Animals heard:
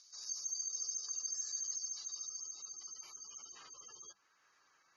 Blue-gray Saltator, Cinereous Tinamou, Gray-fronted Dove